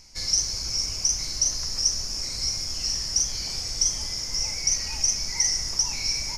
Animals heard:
Black-faced Antthrush, Black-tailed Trogon, Dusky-throated Antshrike, Hauxwell's Thrush, Long-winged Antwren